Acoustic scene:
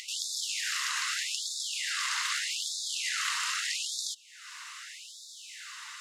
park